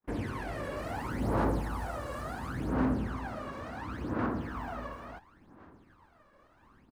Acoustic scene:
residential area